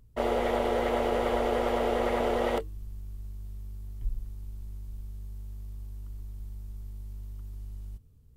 Using a piezo pickup for classical guitar to capture sound produced from using 3 1/2 USB floppy disk drive to read, write, delete, and eject
disk, diskette, floppy, drive